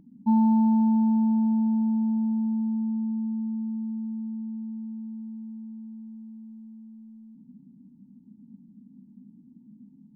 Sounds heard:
mallet percussion, percussion, musical instrument, music